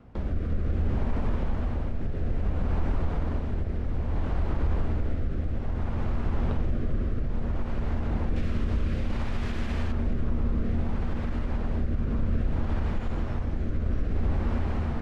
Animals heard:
Brown Creeper